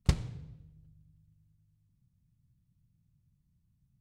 Bass Drum V4
My own drum recording samples. Recorded in a professional studio environment
Crash, Drum-kit